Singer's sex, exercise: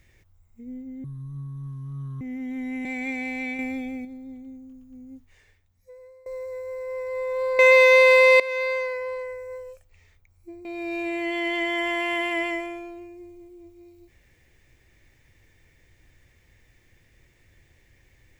male, long tones